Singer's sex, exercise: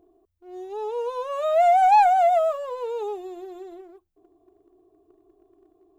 female, scales